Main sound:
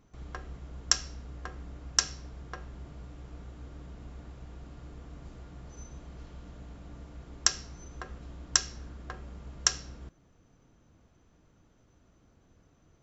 valve